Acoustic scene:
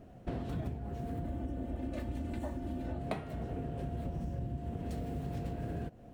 subway